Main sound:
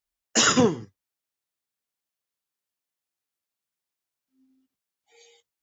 cough